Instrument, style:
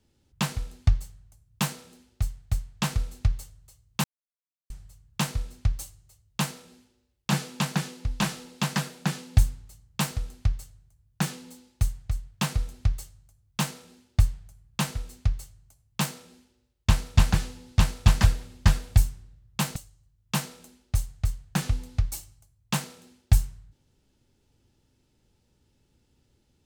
drum kit, funk